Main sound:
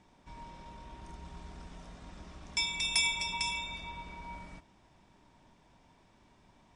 truck